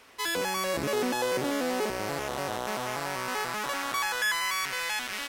Created and formatted for use in the Make Noise Morphagene by Jake Pugh.
Korg MS-20 Mini sequenced duophonically with the Korg SQ-1 sequencer, high-pass filtered.